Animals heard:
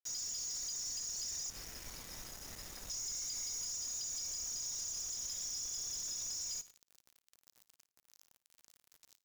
Buff-breasted Wren, Goeldi's Antbird, Hauxwell's Thrush